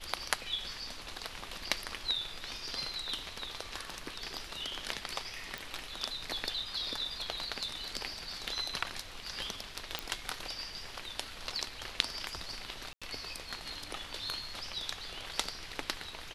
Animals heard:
Hawaii Akepa, Hawaii Amakihi